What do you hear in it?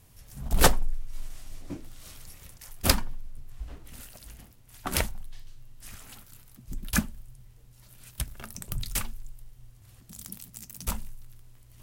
wet slop plop
A wet plopping sound, such as meat falling into a puddle. I needed the sound of a body dropping into a pool of it's own blood. This was created by letting a soaked rag drop onto several sponges full of water from a height of about a foot.
blood, body, fall, mess, moist, organic, plop, rag, slop, wet